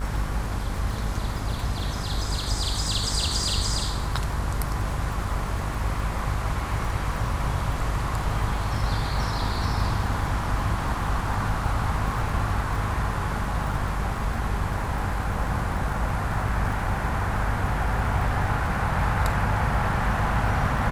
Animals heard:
Common Yellowthroat, Ovenbird